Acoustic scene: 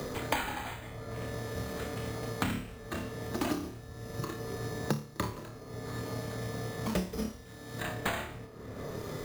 kitchen